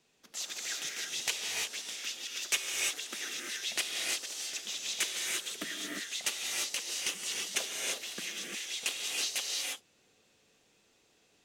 Beatboxing beat and SFX - all done with my vocals, no processing.
beatboxing, hi-hat, SFX, loop, drumset, snare, detroit, hiphop, chanting, weird, tribal, drum, human, tribalchanting, beat, beatbox, man, looping, strange, fast, male, echo, bass, loops